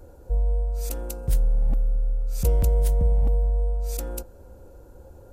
Dangerous World
This Is a trap Beat i made using Mahammed ( New Sad Guitar Melody) Sound>
Thanks For allowing me to Make This!